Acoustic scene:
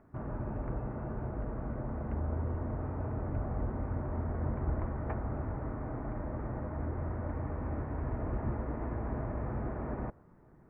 car